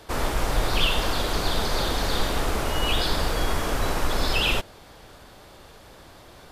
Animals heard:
Hermit Thrush, Ovenbird, Red-eyed Vireo